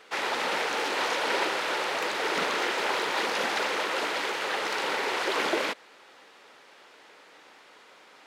Small river noise, recorded at Tromso, NOrway. Primo EM172 capsules inside widscreens, FEL Microphone Amplifier BMA2, PCM-M10 recorder
ambiance, stream, nature, river, norway, field-recording, creek, water